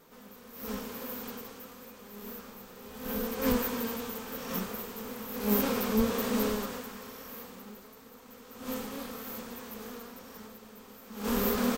A recording of Honey Bees returning to their hive in summer 2016. Recorded in the hills of the Waitakere Ranges in Auckland, New Zealand.